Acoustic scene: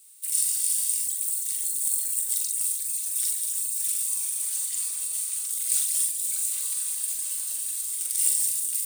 kitchen